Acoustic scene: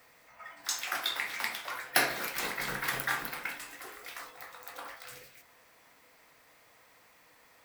restroom